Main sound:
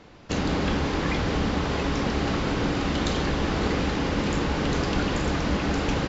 pump